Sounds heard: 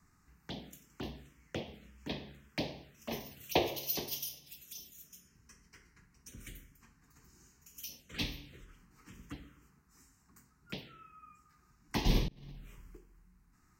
door open close, footsteps, keychain